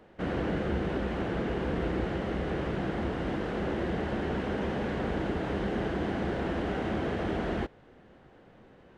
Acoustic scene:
subway